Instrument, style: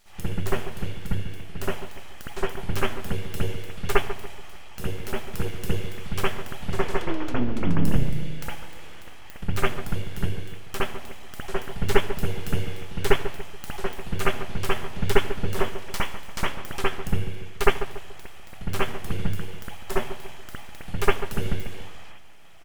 drum kit, rock